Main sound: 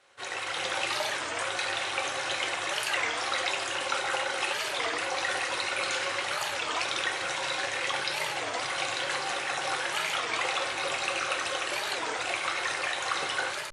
stream or river